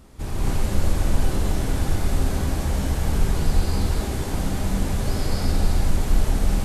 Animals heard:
Eastern Phoebe